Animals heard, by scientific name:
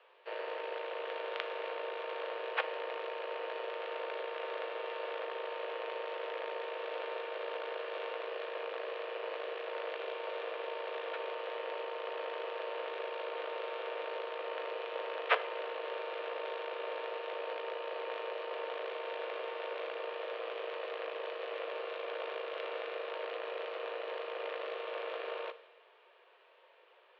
Poecilimon hoelzeli